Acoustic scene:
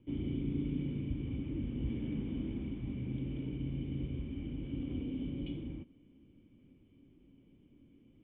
residential area